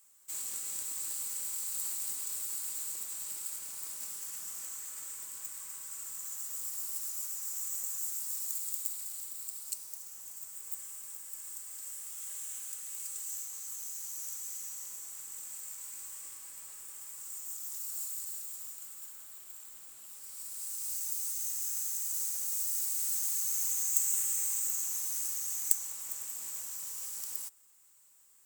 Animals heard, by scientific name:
Tettigonia cantans